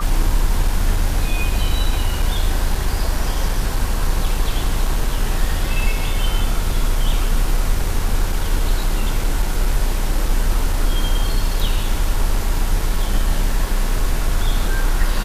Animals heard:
Blue-headed Vireo, Hermit Thrush, Northern Parula, Red-winged Blackbird